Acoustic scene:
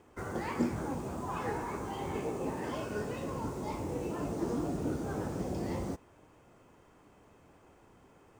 park